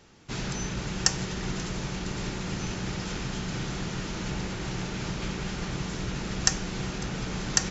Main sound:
valve